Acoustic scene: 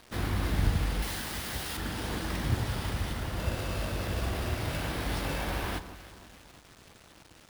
residential area